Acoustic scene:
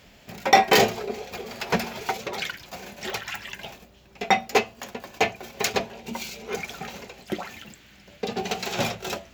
kitchen